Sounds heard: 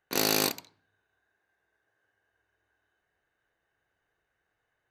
tools